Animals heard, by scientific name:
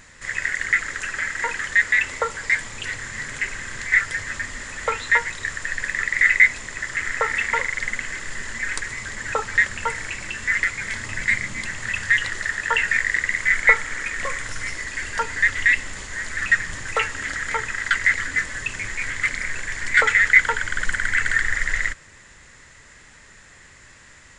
Boana bischoffi, Boana faber, Boana leptolineata, Sphaenorhynchus surdus